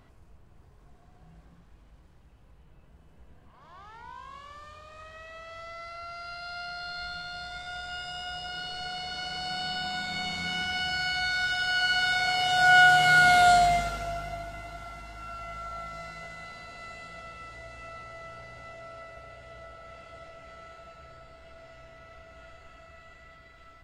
Warsawa vintage Car (1955) pass by with siren CsG
field-recording, vintage, warsawa, passby, traffic, police, siren